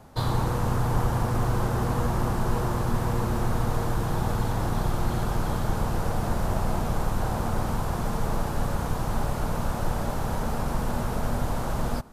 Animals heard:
Ovenbird